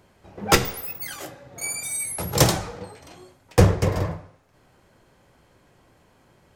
bathroom Entrance door 3
Public washroom push door open and close x1, hard latch on open, softer close hit on door frame, less fan noise in background
hard, hit